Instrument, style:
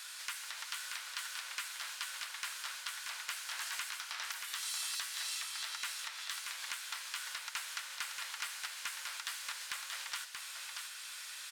drum kit, punk